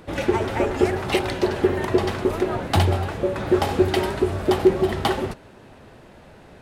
Entre conversaciones y tambores, la gente se va retirando pacificamente. De a poco se arma una batucada corta que se aleja.